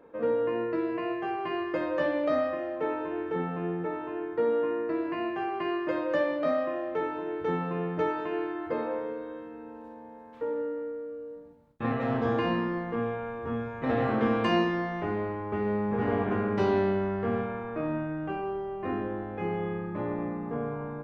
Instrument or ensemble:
solo piano